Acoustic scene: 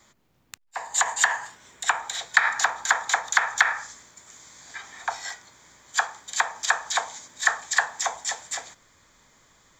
kitchen